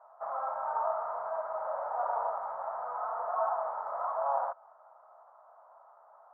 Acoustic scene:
cafe